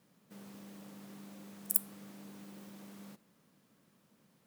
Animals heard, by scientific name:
Parasteropleurus martorellii